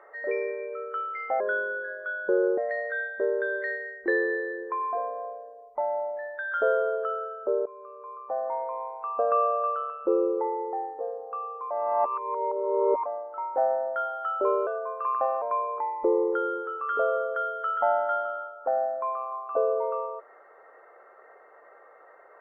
s chimes random
Chime sounds by my Casio synth. Random chords & melody.
Tempo isn’t accurate.
chords, loop, bells, chime, random, ding, melody, chimes